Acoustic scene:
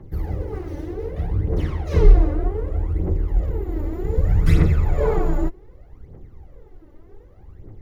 elevator